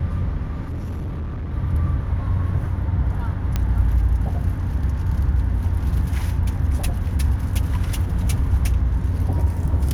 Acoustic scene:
car